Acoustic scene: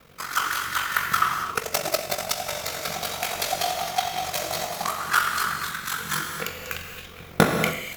restroom